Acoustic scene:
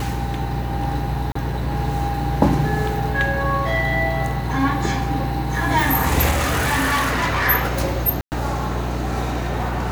elevator